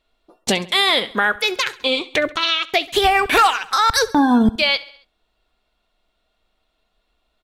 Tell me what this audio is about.
(The Po-33 splits one sound file into a kit of 16 sounds. Hence why a sample pack /kit as a single sound like this is appreciated)
I wanted to do a sort of vocal chop in a melodic way where each sound would fit in accordance to the Po's minor scale. So pad 5 would be a note of "A", pad 6 a "B" etc... So vocals could be played like a piano but having different core sounds/sample.
The kit was supposed to be in Aminor. But this project failed miserably so this is just a random vocal kit :'(
Sounds used in order of play:
Some processing was done to normalise and there may be some autotune on some samples.
Hope you enjoy :)